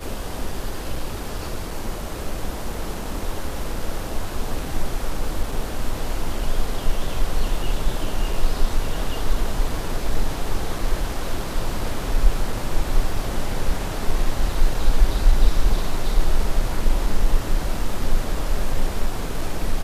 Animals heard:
Ovenbird, Purple Finch